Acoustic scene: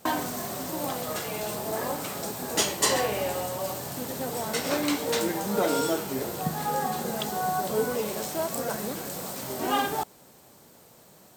restaurant